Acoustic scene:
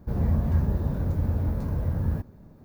residential area